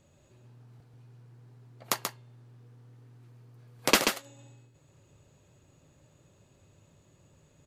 Drawer Tabs
the tabs that hold paper currency in a cash register's drawer, being flicked down into empty slots.
foley, tabs